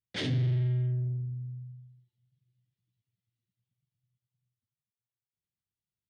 Dist Chr B Mid-G up pm
G Major chord but starting from the B. A (5th) string 2nd fret, D (4th) string open, G (3rd) string, open. Up strum. Palm mute.
chords, distorted, distorted-guitar, distortion, guitar, guitar-chords, rhythm, rhythm-guitar